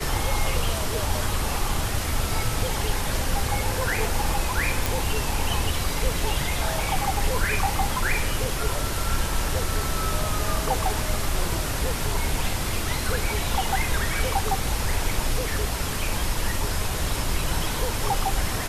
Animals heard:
Slate-colored Boubou